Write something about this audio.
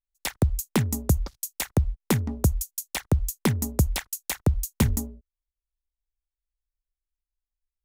Wheaky 2 - 89BPM
A wheaky drum loop perfect for modern zouk music. Made with FL Studio (89 BPM).
drum, zouk